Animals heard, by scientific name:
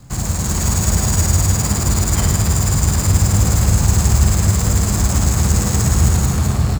Neotibicen linnei